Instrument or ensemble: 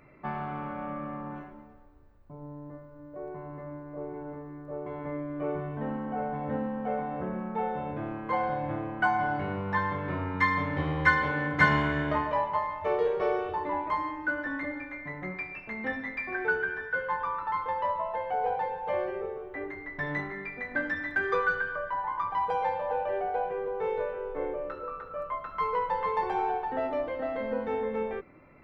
solo piano